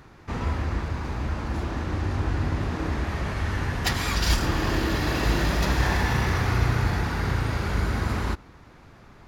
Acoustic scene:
residential area